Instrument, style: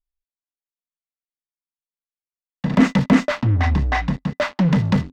drum kit, neworleans